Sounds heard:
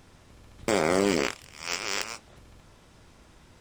fart